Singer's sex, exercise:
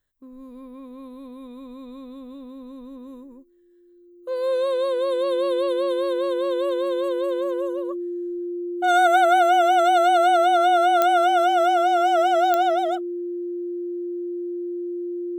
female, long tones